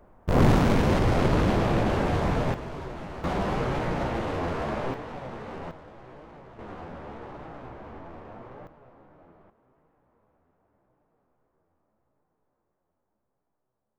This launch is created with V-Station + some of my explosions in the package I uploaded recently. The sound is when a torpedo is launched above water, so it is much more crispier in it's sound then the other two.